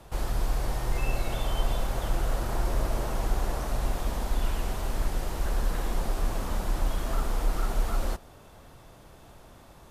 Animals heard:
American Crow, Blue-headed Vireo, Hermit Thrush